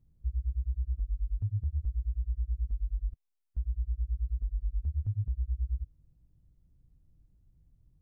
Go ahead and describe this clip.
basswobble1step
Bass wobble that oscillates every beat at 140bpm.